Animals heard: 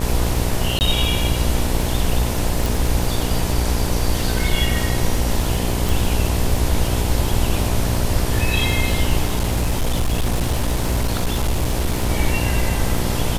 Red-eyed Vireo, Wood Thrush, Yellow-rumped Warbler